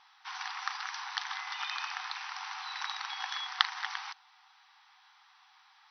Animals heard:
Black-capped Chickadee, Nashville Warbler, Wood Thrush